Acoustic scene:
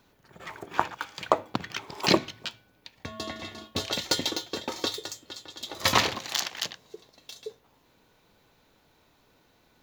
kitchen